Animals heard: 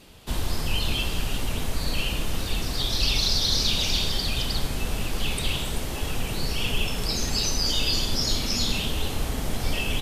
Indigo Bunting, Mourning Warbler, Ovenbird, Red-eyed Vireo